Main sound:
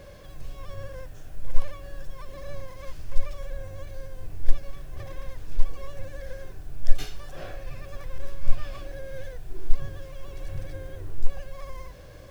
mosquito